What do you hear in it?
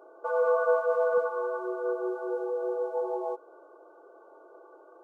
A cold pad. A complex chord transposed down 4 times.
123bpm